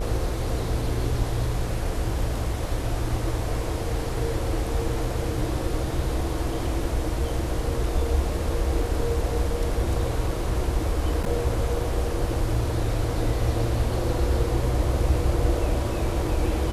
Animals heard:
Tufted Titmouse